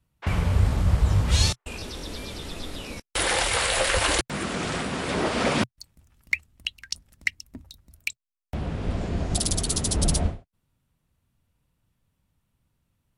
Forest and Waterfall Ambience
* Mix : 7 different sound FX
2 line forest and birds sound + 2 line waterfall sound + 1 line river sound + 1 line wind sound + 1 line jingle and water drop sound
* Record: Zoom H4N Pro, Steinberg UR22, Blue Spark, iPad 2
* Plugin: 30 Bond EQ + FabFilter Pro R + FabFilter L
amb, ambiance, ambience, ambient, atmos, atmosphere, background, fx, general-noise, nature, soundscape, water, white-noise, wind